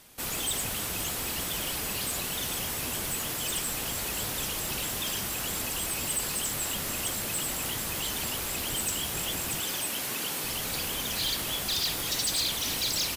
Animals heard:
Mouse-colored Penduline-Tit, White-browed Sparrow-Weaver